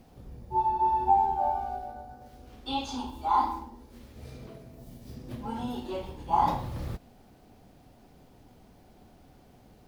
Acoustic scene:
elevator